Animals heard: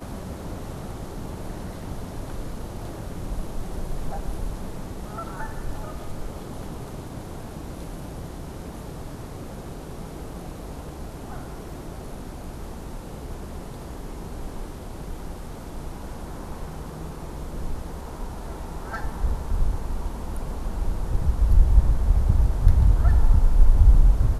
Canada Goose